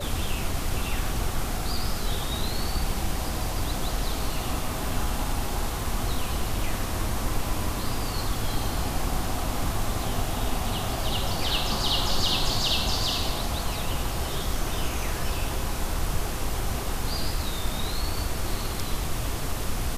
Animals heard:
Blue-headed Vireo, Brown Creeper, Chestnut-sided Warbler, Eastern Wood pewee, Ovenbird, Scarlet Tanager, Veery